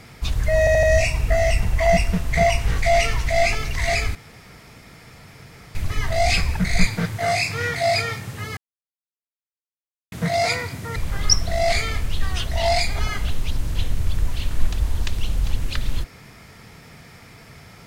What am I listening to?
20100301.weird.call
a weird call from a marsh bird (Common Coot, I guess). Shure WL183 capsules inside DIY windscreens, Fel preamp, and Olympus LS10 recorder. Normalized and filtered below 100 kHz
water, south-spain, donana, ambiance, field-recording, birds, nature, marshes, coot